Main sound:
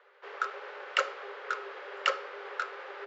valve